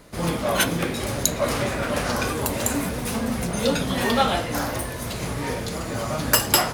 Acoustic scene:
crowded indoor